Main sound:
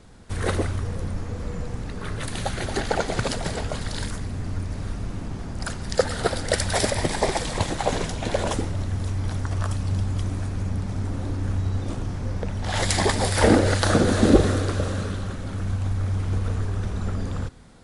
bird chirp